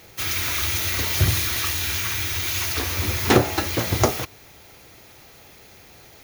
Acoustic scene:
kitchen